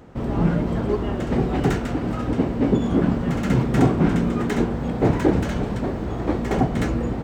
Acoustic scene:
subway